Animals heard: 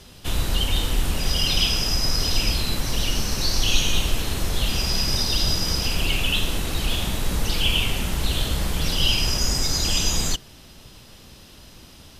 Black-and-white Warbler, Black-throated Blue Warbler, Dark-eyed Junco, Red-eyed Vireo